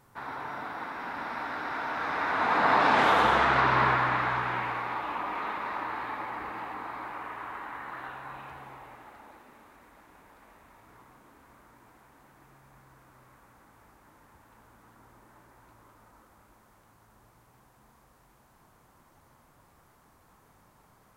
Cars passing on a quiet road. No post processing.